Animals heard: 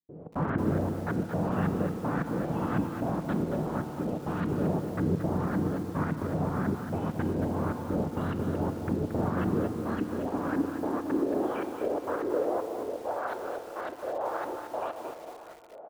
Ovenbird, Red-eyed Vireo